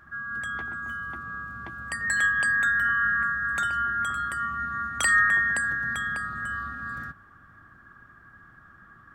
wind chimes
foley, sfx, sounddesign